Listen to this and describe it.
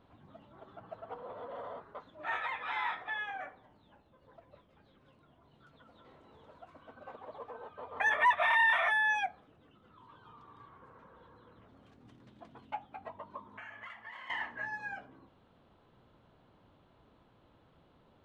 grnaja de gallos. grange of roosters.
granja, gallos, hen, roosters, gallina, grange, chinkens